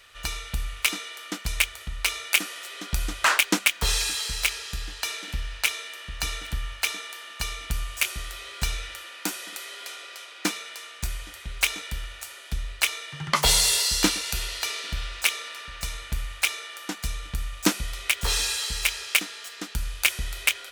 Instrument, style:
drum kit, funk